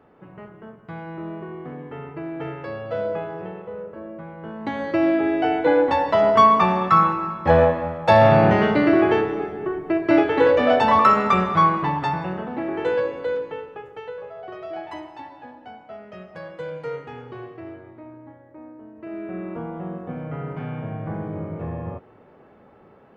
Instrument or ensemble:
solo piano